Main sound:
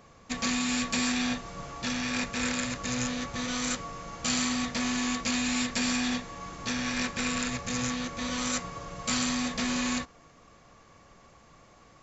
slide rail